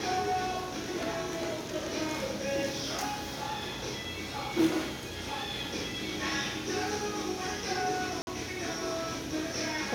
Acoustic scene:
restaurant